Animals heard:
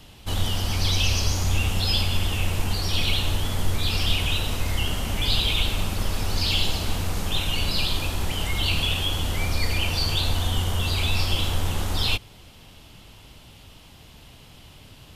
Black-throated Blue Warbler, Chestnut-sided Warbler, Red-eyed Vireo, Rose-breasted Grosbeak